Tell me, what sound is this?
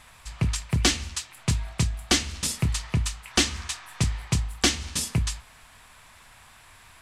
Drum loop with ambient textures created by me, Number at end indicates tempo
beat, hip-hop, loop